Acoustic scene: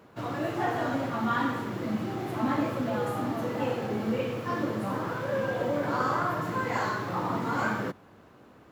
crowded indoor